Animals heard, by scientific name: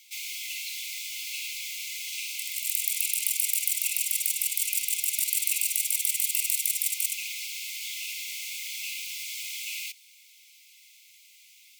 Conocephalus fuscus